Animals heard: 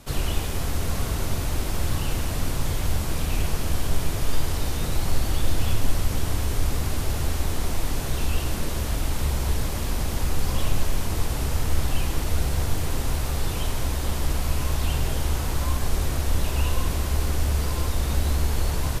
Canada Geese, Eastern Wood pewee, Red-eyed Vireo